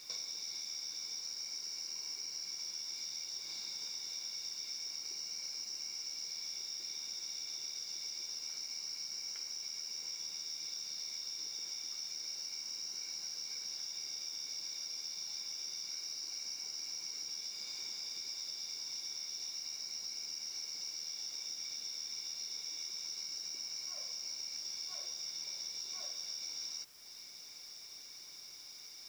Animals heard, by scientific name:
Physalaemus cuvieri